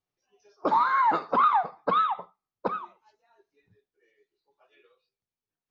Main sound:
cough